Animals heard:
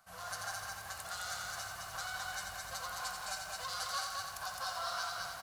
Canada Goose